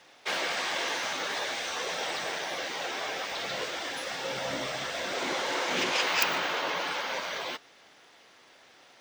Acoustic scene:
park